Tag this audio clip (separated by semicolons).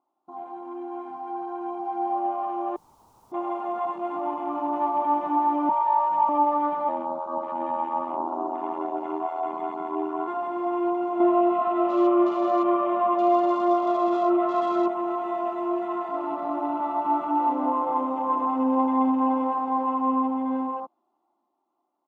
breakdown; adadgio; trance; strings